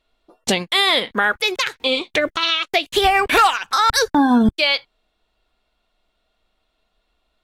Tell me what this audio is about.
(The Po-33 splits one sound file into a kit of 16 sounds. Hence why a sample pack /kit as a single sound like this is appreciated)
I wanted to do a sort of vocal chop in a melodic way where each sound would fit in accordance to the Po's minor scale. So pad 5 would be a note of "A", pad 6 a "B" etc... So vocals could be played like a piano but having different core sounds/sample.
The kit was supposed to be in Aminor. But this project failed miserably so this is just a random vocal kit :'(
Sounds used in order of play:
Some processing was done to normalise and there may be some autotune on some samples.
Hope you enjoy :)